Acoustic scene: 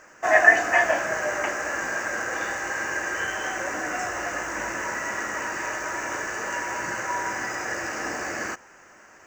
subway